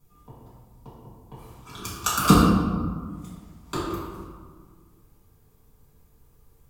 This ambient sound effect was recorded with high quality sound equipment and comes from a sound library called Audi A4 Allroad 2.0 TFSI which is pack of 155 high quality audio files with a total length of 213 minutes. In this library you'll find various engine sounds recorded onboard and from exterior perspectives, along with foley and other sound effects.